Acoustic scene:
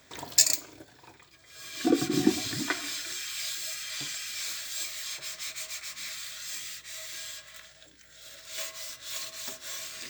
kitchen